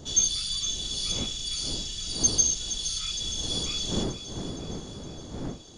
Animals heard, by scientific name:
Boana albomarginata